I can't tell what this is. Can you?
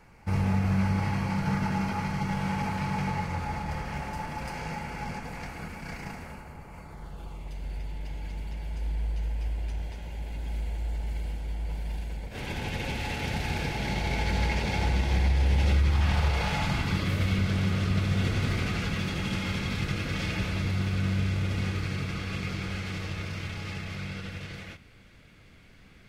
Vibrating compactors
Work on the street
work, street, town, noise, city